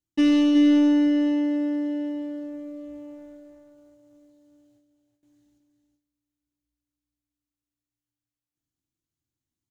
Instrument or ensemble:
harpsichord